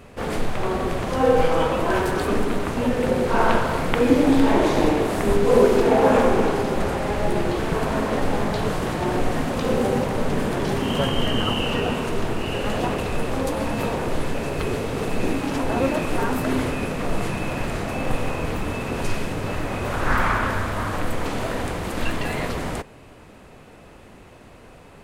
2022 trainstation atmopheric+rolltreppe 001
field recording at a train station with escalator sounds
ambiance, ambient, escalator, field-recording, passenger-train, rail, railroad, railway, train, train-station